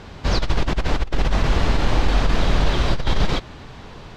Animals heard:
Chestnut-sided Warbler, Ovenbird